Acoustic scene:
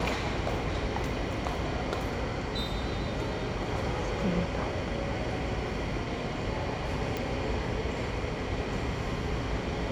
subway station